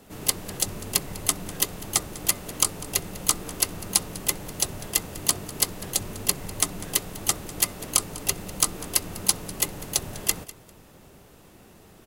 CLOCK TICK 1 minute longloop
Ticking of older table clock. Recorded with Zoom H4n, via Audacity. Normalisation + cut-and-paste loop up until 1 minute. NOTE: another clock is vaguely heard in the background.
clock, clockwork, ticking, tick-tock